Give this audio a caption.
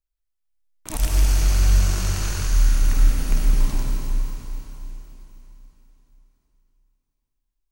Toy Elephant
A vibrating toy with a deep bass hum. Recorded with M-Audio Microtrak II.
toy, unusual, vibrating, vibration